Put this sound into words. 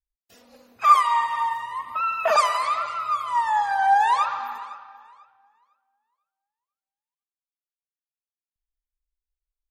its free willy
fish, orca, whale, free, wale, killer, willy